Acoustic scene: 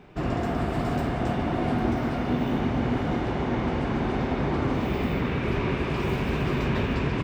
subway